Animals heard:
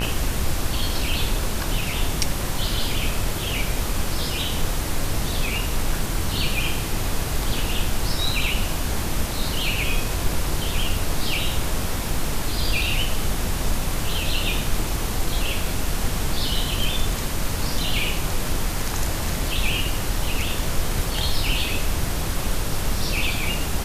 Red-eyed Vireo